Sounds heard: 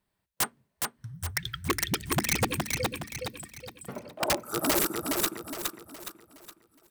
liquid